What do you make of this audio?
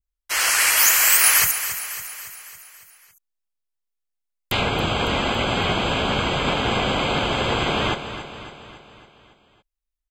Using a variety of 1980s radios connected via a headphone output to the computer, I tuned in - across the entire bandwidth - of the MW and LW channels. I also captured the static hiss of those bands, 'dead air'. There are small clips of various stations along the way but I was looking for that 'tuning in' sound that was so familiar when radio was the central part of every teenager's life.